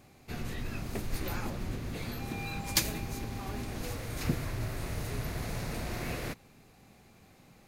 Stereo binaural recording. Measured footsteps through the subway platform, board subway, short ride, get off subway.
ride, field-recording, platform, stereo, transit, subway, binaural